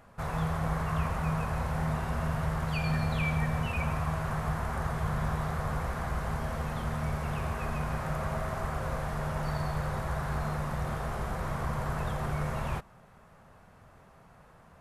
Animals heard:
Baltimore Oriole